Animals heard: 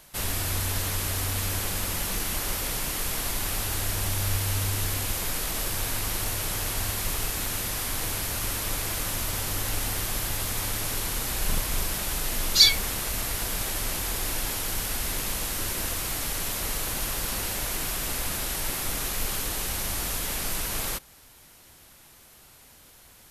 Hawaii Amakihi